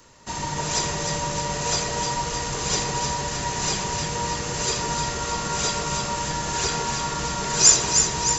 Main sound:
slide rail